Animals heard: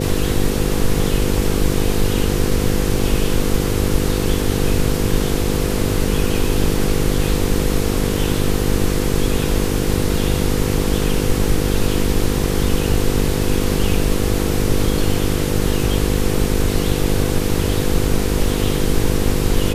Red-eyed Vireo